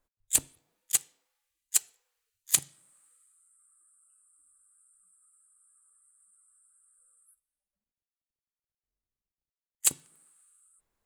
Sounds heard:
fire